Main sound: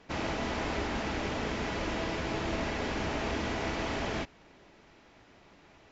fan